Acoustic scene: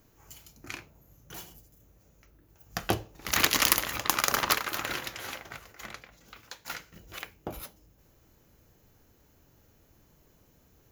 kitchen